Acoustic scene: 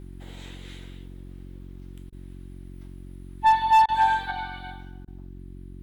elevator